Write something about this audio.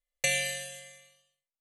Generated by this program.
Gain envelope was added with Audacity after rendering.
cymbal, 1-shot